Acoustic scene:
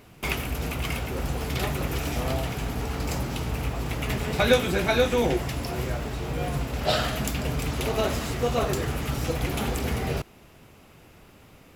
crowded indoor